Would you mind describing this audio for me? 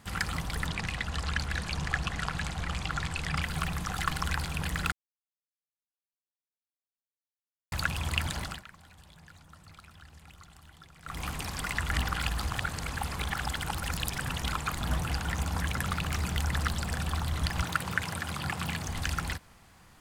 water flow roll 1
Sound of water flow on roll. This water flows from wastewater tube the riverside near Leningradsky bridge.
Recorded: 2012-10-13.
city, noise, wastewater, water, water-flow, water-roll